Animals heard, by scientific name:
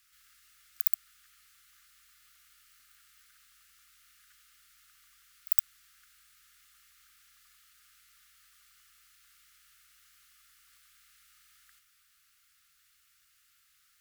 Poecilimon deplanatus